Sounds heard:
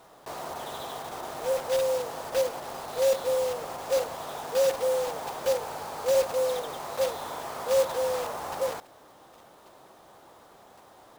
bird, wild animals, animal